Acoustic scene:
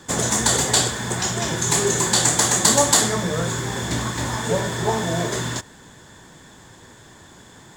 cafe